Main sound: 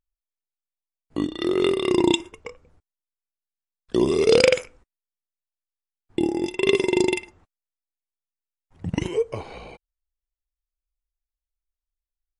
shout